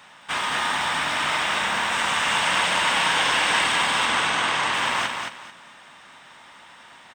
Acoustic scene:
street